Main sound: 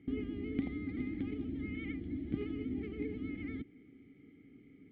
mosquito